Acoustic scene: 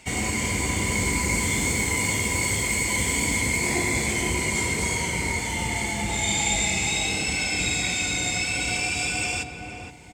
subway station